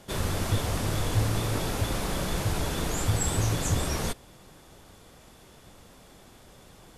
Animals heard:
Chestnut-capped Brushfinch